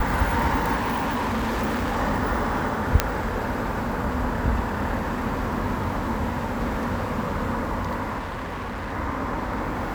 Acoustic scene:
street